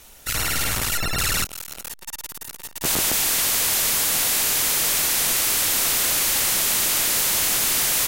created by importing raw data into sony sound forge and then re-exporting as an audio file.
harsh, raw, glitches, clicks, data